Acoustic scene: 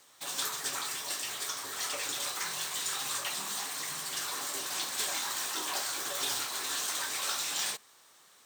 restroom